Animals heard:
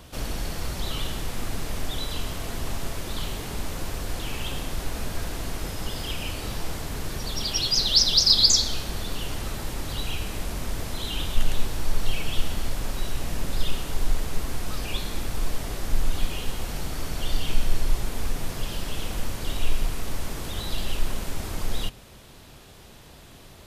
Black-throated Green Warbler, Chestnut-sided Warbler, Dark-eyed Junco, Red-eyed Vireo